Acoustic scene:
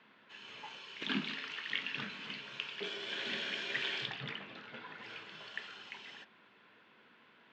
restroom